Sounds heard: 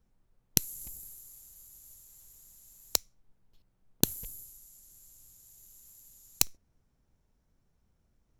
fire